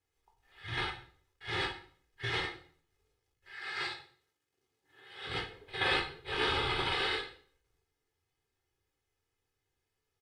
a dragon or monster -smelling
smelling, Dragon, wheeze